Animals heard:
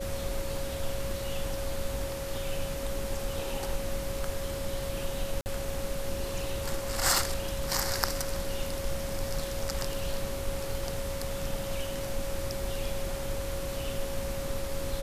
Red-eyed Vireo